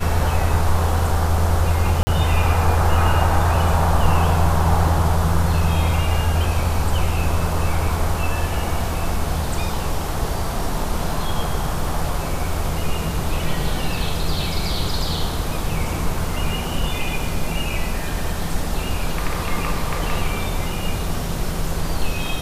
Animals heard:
American Robin, Ovenbird, Wood Thrush, Yellow-bellied Sapsucker